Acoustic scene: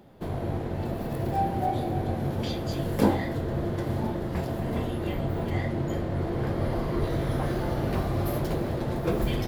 elevator